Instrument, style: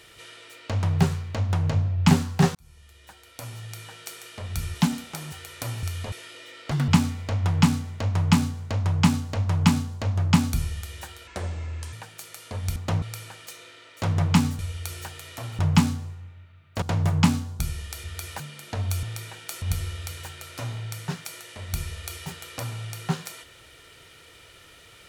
drum kit, latin